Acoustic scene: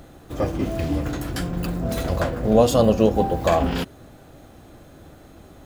restaurant